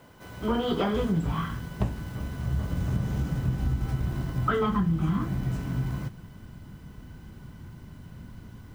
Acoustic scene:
elevator